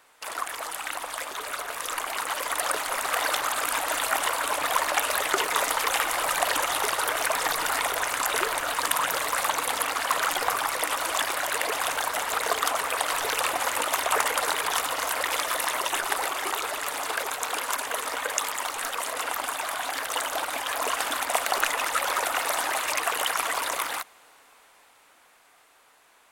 Running Water
A calm small river of water running.
This record was taken in the French Mountains, during the beginning of the spring.
relaxing, out, ambience, field-recording, river, flow, nature, calm, flowing, water, brook, peacefull, liquid, running, ambient, stream, trickle